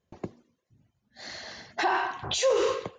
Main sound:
sneeze